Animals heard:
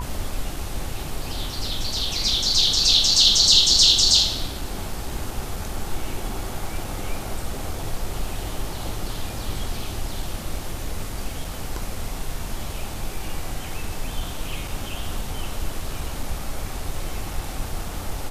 Ovenbird, Scarlet Tanager, Tufted Titmouse